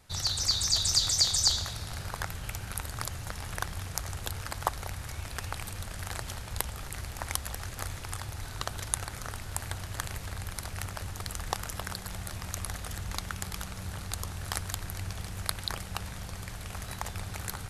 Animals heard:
Ovenbird